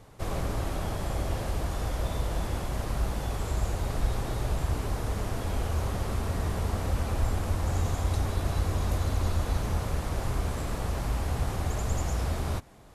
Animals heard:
Black-capped Chickadee